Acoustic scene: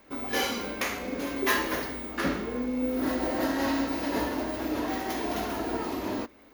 cafe